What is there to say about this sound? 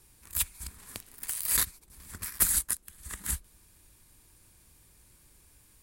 Queneau STE-151
crispy, sound, tiny